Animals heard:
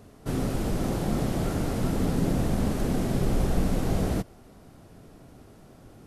unidentified bird